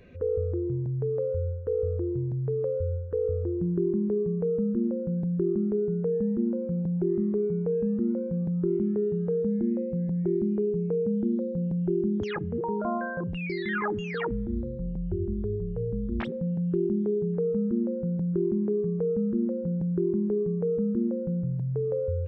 fm stuff for film waiting around
music made for pondering. filler music between scenes maybe. could be used in a video game also when making a purchase or visiting a market
acting, digitone, film, hills, market, movie, ponder, question, science, scifi, shop, think, waiting, zelda